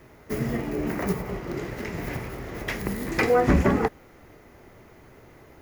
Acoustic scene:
crowded indoor